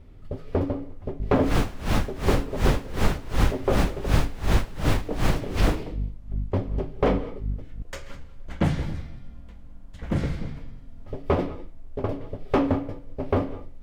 a metal chair on hardwood floor: stomping, draging, squeaking
chair, squeaky, furniture, dragging, stomping, metal, floor